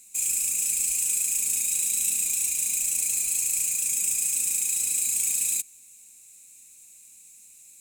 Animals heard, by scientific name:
Mecopoda elongata